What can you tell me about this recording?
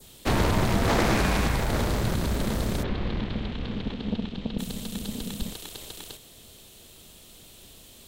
The Real Sound of Flesh Becoming Metal FunkyM Hello Demix
funky, muskrat, soundscape